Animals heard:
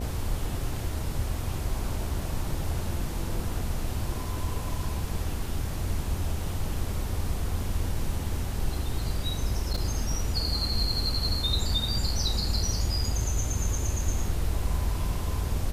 Hairy Woodpecker, Winter Wren